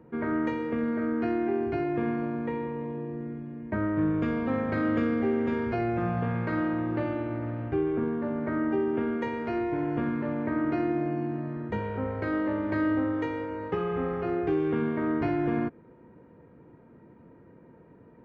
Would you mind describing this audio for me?
Emotional Piano 009 (D# - 120)
Emotional Piano 009 Key: D# - BPM: 120
Loop, Piano